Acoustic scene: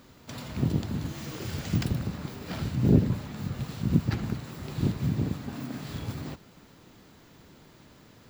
residential area